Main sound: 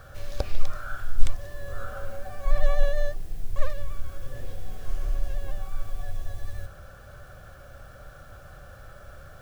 mosquito